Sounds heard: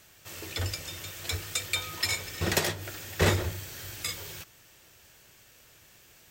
cutlery dishes, running water